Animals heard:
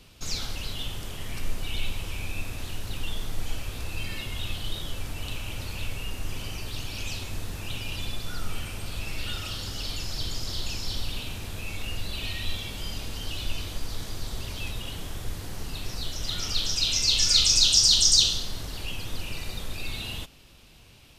American Crow, American Robin, Chestnut-sided Warbler, Ovenbird, Red-eyed Vireo, Veery, Wood Thrush